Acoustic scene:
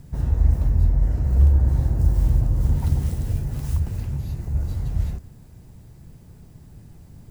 car